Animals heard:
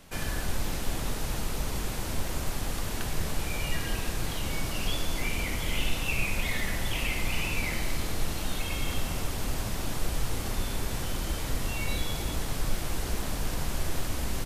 Black-capped Chickadee, Rose-breasted Grosbeak, Wood Thrush